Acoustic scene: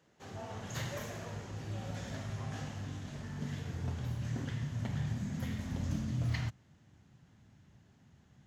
subway station